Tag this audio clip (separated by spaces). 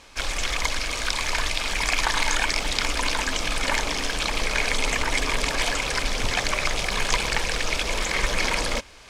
ambiance ambience ambient background barking distant dog field-recording nature soundscape stream water